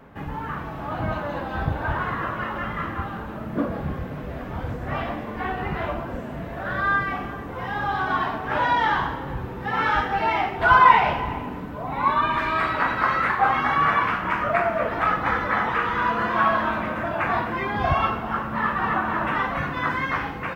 Japanese drinking game
A drinking game from a bar in American Village in Okinowa.
Freelance Android developer and indie game dev.
ambiance, ambient, field-recording, japan, street